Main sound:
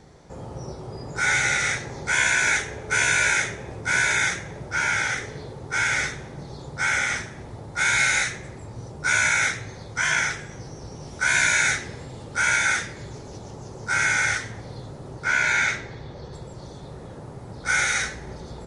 bird chirp